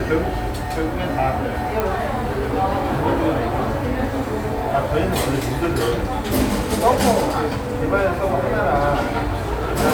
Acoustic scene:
cafe